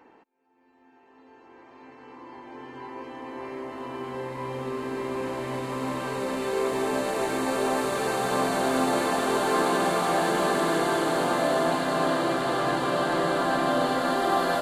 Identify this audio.
I had cause to record a duet of Twinkle Twinkle Little Star (piano + male and female voices)- this is the song heavily processed using FL Studio's Edision audio editor.